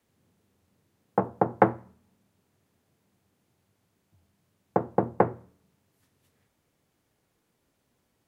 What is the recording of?
Knock on Door 2
Knock on door
door, knocks